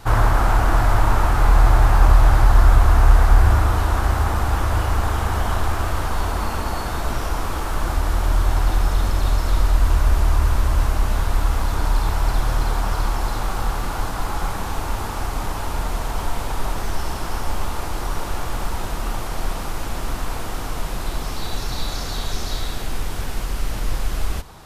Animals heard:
Black-throated Green Warbler, Ovenbird